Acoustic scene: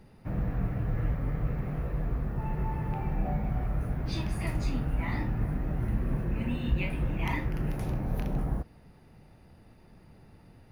elevator